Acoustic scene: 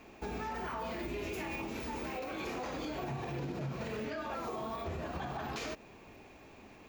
cafe